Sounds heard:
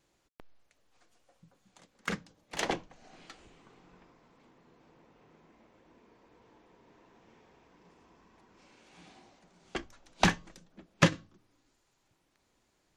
window open close